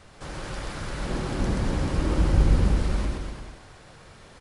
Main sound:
thunder